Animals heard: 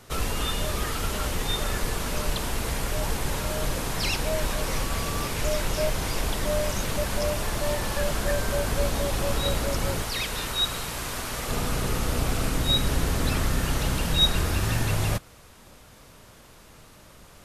Emerald-spotted Wood-Dove, Pygmy Batis